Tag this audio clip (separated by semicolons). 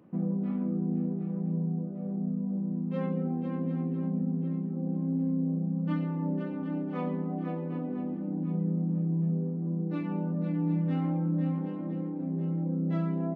drone; electronica; lead; melodic; synth